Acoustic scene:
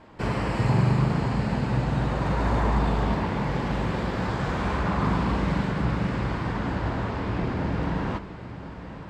street